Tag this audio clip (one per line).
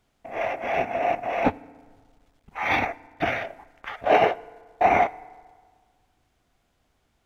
etc
snuffle